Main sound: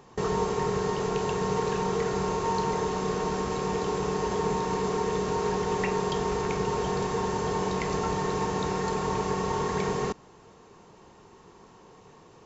pump